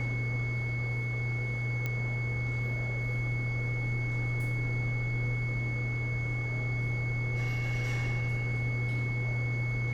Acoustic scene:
elevator